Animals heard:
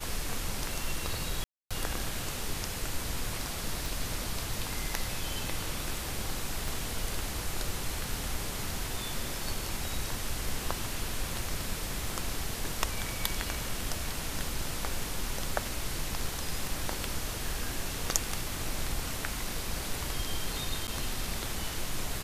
Hermit Thrush